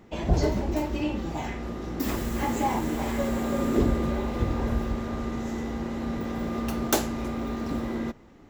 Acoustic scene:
subway